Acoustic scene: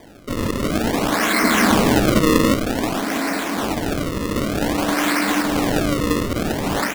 bus